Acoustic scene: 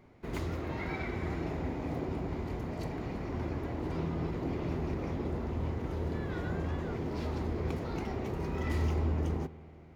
residential area